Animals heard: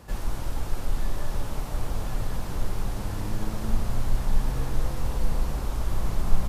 Blue Jay